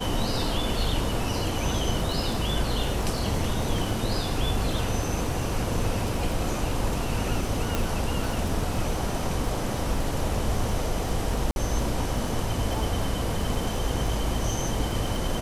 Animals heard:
Rufous-breasted Wren